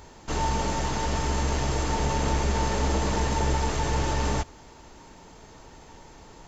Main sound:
fan